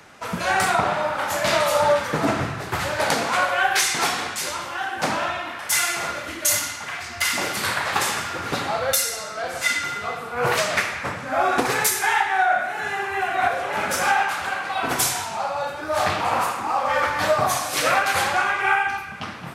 Viking reeunactors in Denmark during their weekly practice.